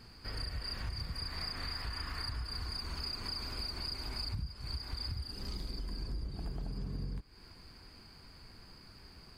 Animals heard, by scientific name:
Gryllus campestris